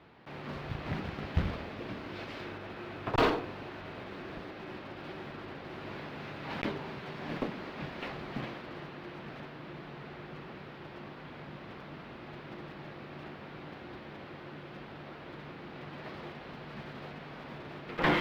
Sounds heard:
footsteps, light switch, toilet flushing